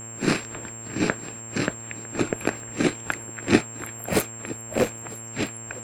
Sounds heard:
chewing and mastication